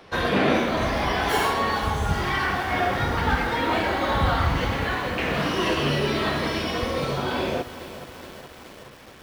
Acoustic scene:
crowded indoor